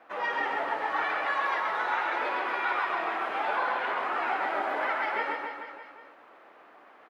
Children entering school
Criançças chegando à escola Sandoval, Ibirité, Brasil.